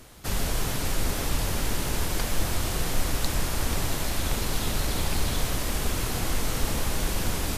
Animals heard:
Ovenbird